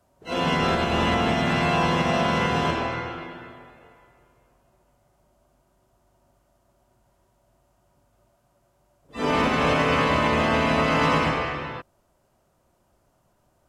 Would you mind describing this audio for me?
we just randomly pressed muliple keys at the same time, big european church organ